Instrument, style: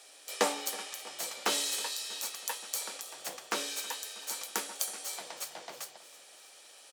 drum kit, jazz